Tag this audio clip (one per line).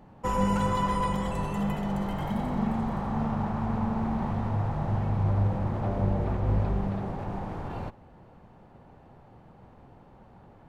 Ambient
Asia
Asian
Atmo
Atmosphere
Cinematic
Dark
Fantasy
Film
Horror
Mood
Movie
Myst
Mystery
Oriental
Sad
Thriller
Wind